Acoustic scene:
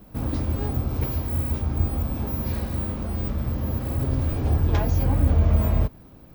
bus